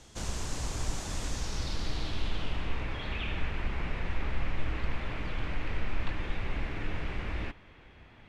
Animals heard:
Red-eyed Vireo